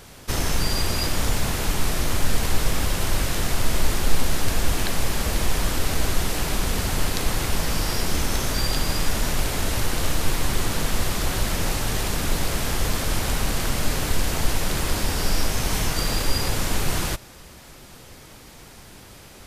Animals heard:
Black-throated Green Warbler